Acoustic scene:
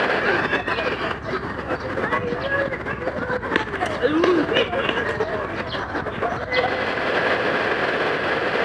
park